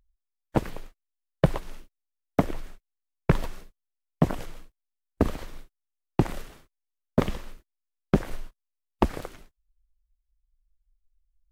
Footsteps Mountain Boots Rock Walk Sequence Mono
Footsteps Walk on Rock (x20)- Mountain Boots.
Gear : Rode NTG4+
boots, foot